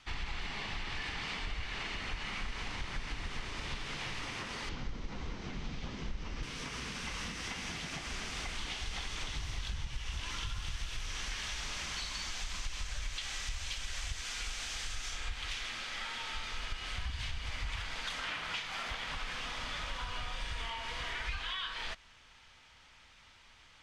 The sound of a train entering an outdoor above ground station.
subway, train, arrive